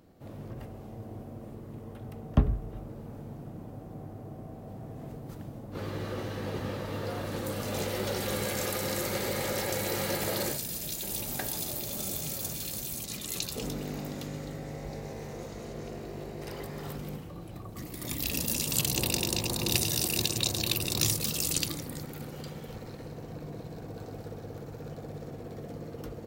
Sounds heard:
coffee machine, footsteps, running water, wardrobe drawer open close